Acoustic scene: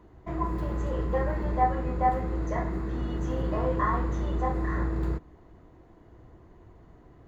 subway